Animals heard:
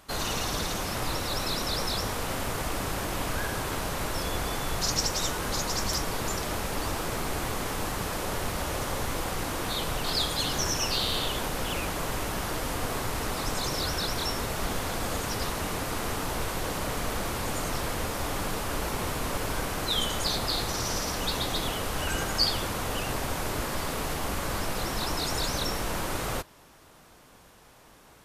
Fox Sparrow, MacGillivray's Warbler, Mountain Chickadee, Mountain Quail, Western Tanager